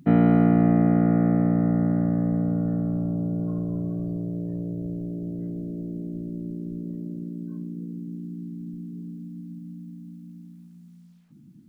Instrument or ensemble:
harpsichord